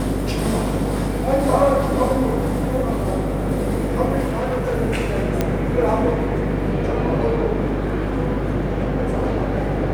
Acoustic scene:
subway station